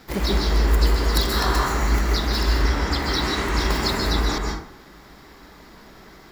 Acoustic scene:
park